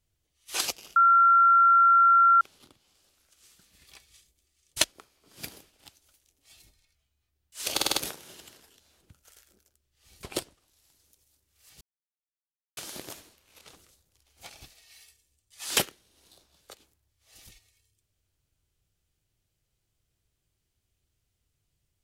Natural Sandy Soil Dirt Spade Shovel Digging Scraping
Shovel digging around in sandy dirt. Great for grave digging scenes. Also includes some falling dirt sounds.
sfx, soundeffects, sound, fx